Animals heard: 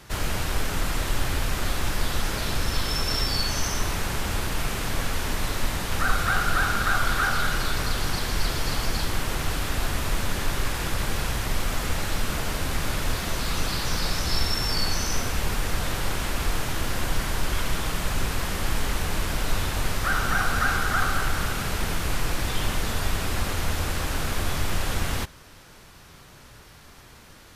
American Crow, Black-throated Green Warbler, Ovenbird, Red-eyed Vireo